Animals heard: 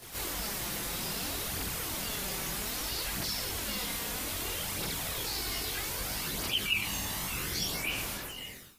African Paradise-Flycatcher, Common Bulbul